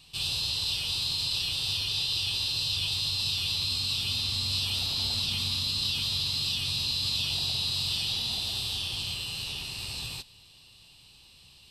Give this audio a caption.
Cicadas in Kansas USA